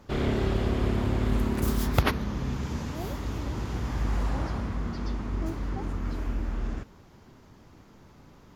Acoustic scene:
street